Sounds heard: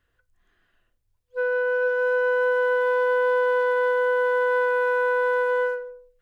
wind instrument and woodwind instrument, musical instrument, music